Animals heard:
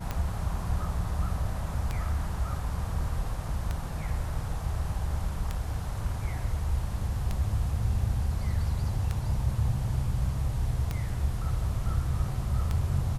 American Crow, Veery